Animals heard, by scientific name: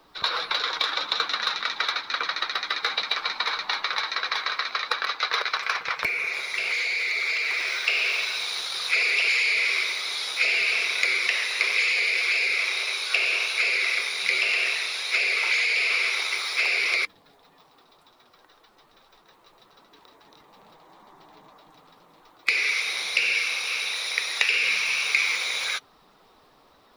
Cyrtaspis scutata